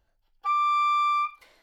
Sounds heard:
wind instrument and woodwind instrument, musical instrument, music